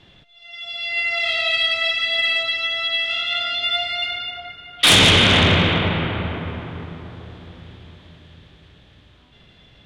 Ovi, raskas metalliovi kiinni, kaiku / A heavy metal door shuts, echo, creak, squeak, door slams, a processed sound
Pitka vinkuva narina, kaikuva ovi jymähtää kiinni. Muokattu.
Äänitetty / Rec: Analoginen nauha, Nagra, muokattu / Analog tape, Nagra, processed
Paikka/Place: Yle Finland / Tehostearkisto / Soundfx-archive
Aika/Date: 1980-luku / 1980s
Narista, Narina, Closing, Steel, Shut, Ovi, Yle, Finnish-Broadcasting-Company